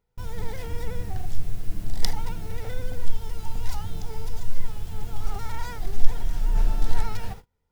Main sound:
mosquito